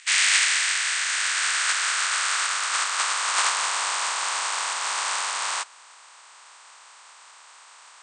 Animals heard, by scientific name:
Neoconocephalus triops